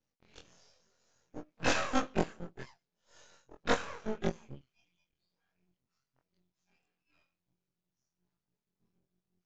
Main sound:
cough